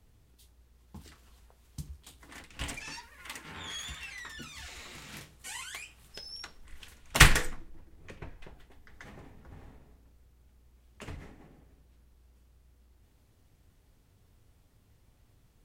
A great recording of someone leaving a house. You can clearly hear the storm door as well as the main door.